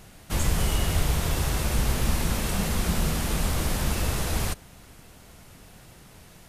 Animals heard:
Hermit Warbler, Red-breasted Nuthatch